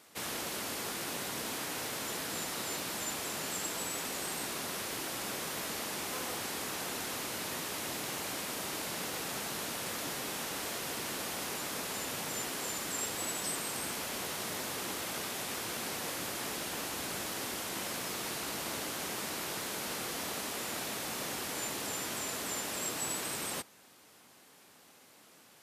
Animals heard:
Golden-crowned Kinglet